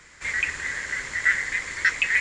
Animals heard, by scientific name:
Boana bischoffi, Sphaenorhynchus surdus